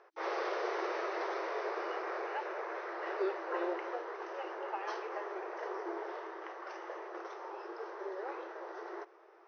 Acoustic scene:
residential area